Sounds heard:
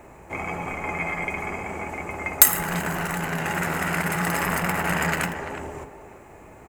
glass